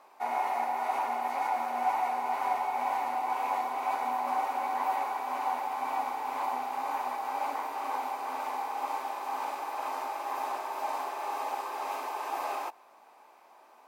ЗАБ лонг хай
sample to the psychedelic and experimental music.
AmbientPsychedelic, ExperimentalDark, Noise